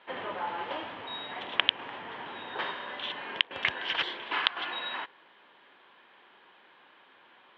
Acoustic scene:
subway station